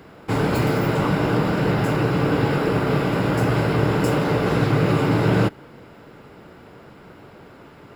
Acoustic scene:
elevator